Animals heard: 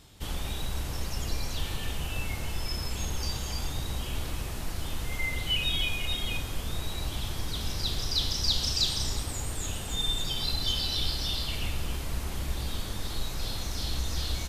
Black-and-white Warbler, Chestnut-sided Warbler, Eastern Wood pewee, Hermit Thrush, Ovenbird, Red-eyed Vireo